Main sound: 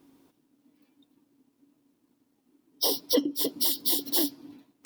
sniff